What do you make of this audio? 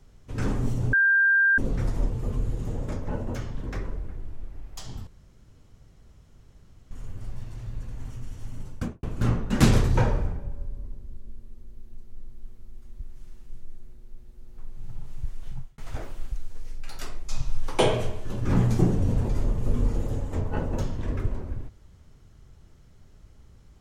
Elevator door opening and closing, elevator ascending two floors. Recorded at Shelby Hall, The University of Alabama, spring 2009.
elevator, field-recording, motor